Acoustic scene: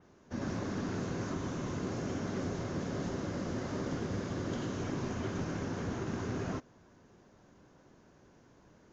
subway